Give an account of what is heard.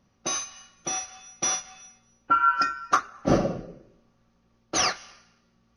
A short clip from my Roland kit. Thanks. :^)